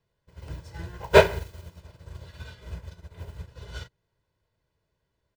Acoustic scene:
restaurant